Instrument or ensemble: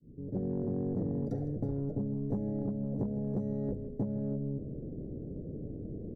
acoustic guitar